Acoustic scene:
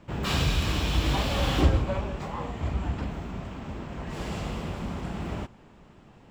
subway